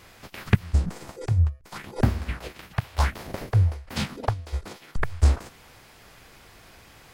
80 bpm ATTACK LOOP 2f mastered 16 bit
This is a drumloop at 80 BPM which was created using Cubase SX and the Waldorf Attack VST drumsynth.
I used the acoustic kit preset and modified some of the sounds.
Afterwards I added some compression on some sounds and mangled the
whole loop using the spectumworx plugin. This gave this loop an experimental sound where two different (the most prominent of them being 80 BPM) tempos are mangled together with a resulting lofi sound.
80bpm, disturbed, drumloop, experimental, lofi, spectralised